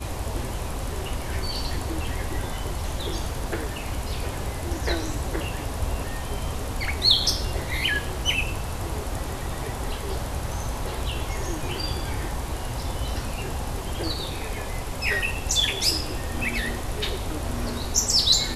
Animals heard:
Gray Catbird